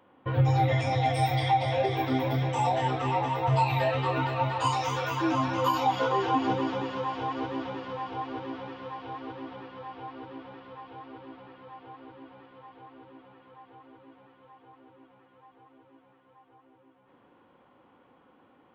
A short drone from a synthesizer.
Drone, Noise, Electronic